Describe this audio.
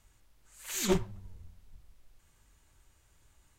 Energy impact 5
An energy effect inspired by anime Fate/Zero or Fate/Stay Night series.
magic, explosion, energy